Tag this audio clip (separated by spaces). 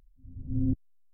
bleep blip button click event fi flourish game gui sci sfx short